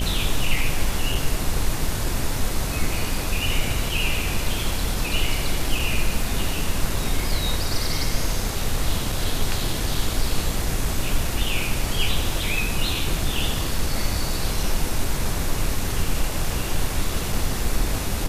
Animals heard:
American Robin, Black-throated Blue Warbler, Black-throated Green Warbler, Blue Jay, Ovenbird, Scarlet Tanager